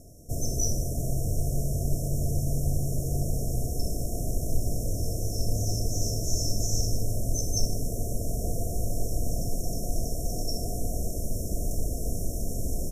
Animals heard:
Ovenbird, Red-eyed Vireo